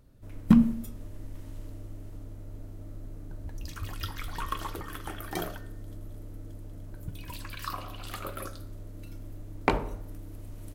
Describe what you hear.
Opening a bottle of wine, then pouring it into glasses.
glass, wine, open, drink, bottle